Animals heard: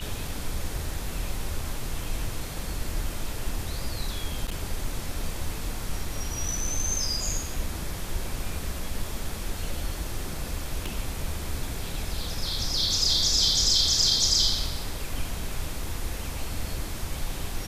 Black-throated Green Warbler, Eastern Wood pewee, Ovenbird